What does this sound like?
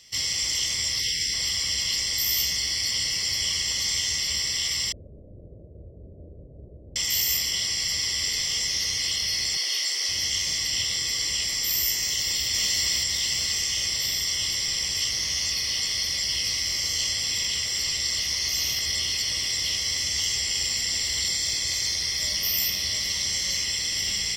140930 night jungle nature ambience.Chiangmai Thailand. Cicades. Dogs. Roosters (ORTF.SD664+CS3e)
dog, cicadas, thailand, ambiance, field-recording, rooster, nature